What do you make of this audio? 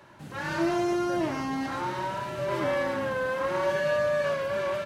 The recording of happiness at Krupówki Str. in Zakopane (Poland) after the victory of polish team in Ski Jumping Word Cup on 27th of January 2018.